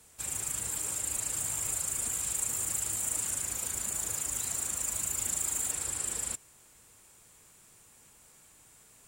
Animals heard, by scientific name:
Tettigonia cantans